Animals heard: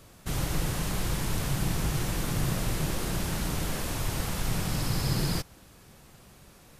Orange-crowned Warbler